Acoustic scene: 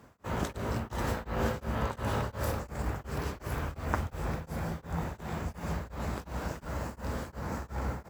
street